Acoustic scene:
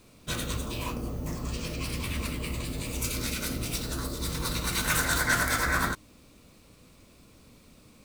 restroom